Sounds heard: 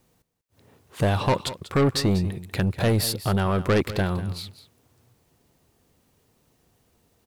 speech, human voice